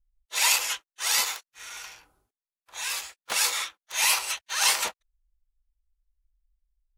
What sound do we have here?
rc car wheel turn
Servo sounds from a remote control car.